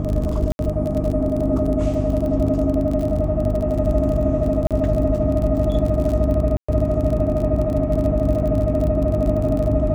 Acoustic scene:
bus